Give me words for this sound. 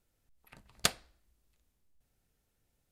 door - lock 01
Locking a door.
door, door-lock, lock, locking-door